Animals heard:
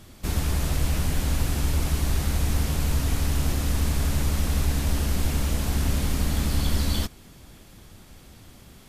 Ovenbird